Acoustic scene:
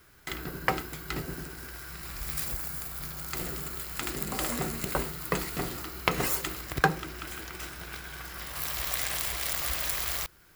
kitchen